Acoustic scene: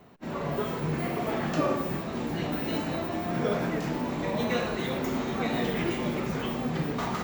cafe